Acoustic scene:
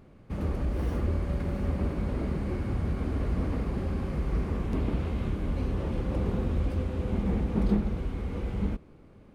subway